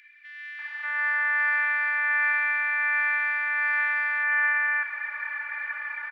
Multisamples created with subsynth using square and triangle waveform.
multisample, square, synth, triangle